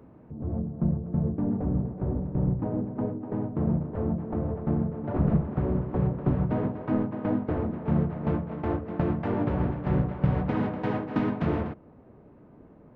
Synth Loop 19
Synth stabs from a sound design session intended for a techno release.
sound, design, experimental, stab, electronic, sample, oneshot, line, music, pack, loop, synth, techno